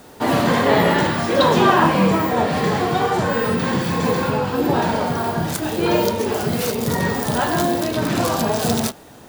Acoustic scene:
crowded indoor